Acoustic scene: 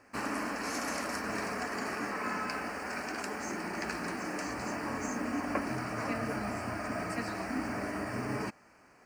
bus